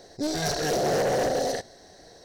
i made this in audiacity...it just me with some effects. hope you like..enjoy